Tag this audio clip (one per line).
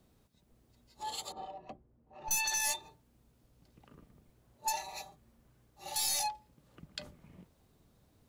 gate
fence
open
squeaky
close
iron
squeak
metal